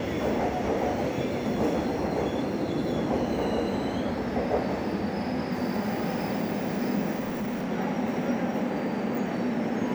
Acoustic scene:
subway station